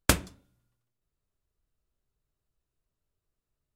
Paper Shredder Door Slam Slight Ring 1
Close, Metal